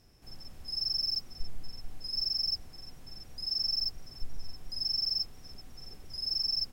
Japangardi japangardi! The sound of distant crickets chirping in the night air. The Warlpiri word for crickets is japangardi japangardi.